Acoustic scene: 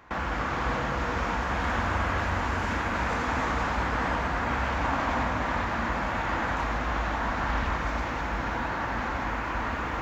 street